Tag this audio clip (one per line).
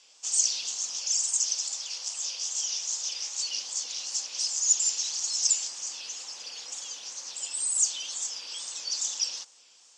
birdsong
bird
nature
birds
forest
ambient
spring
field-recording
many